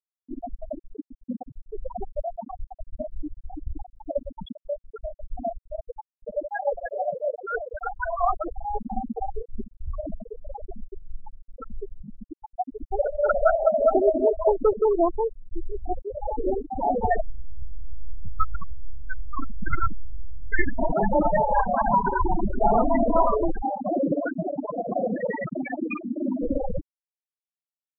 Outside Deck Restaurant
People chatting and eating near The Deck on Irene Farm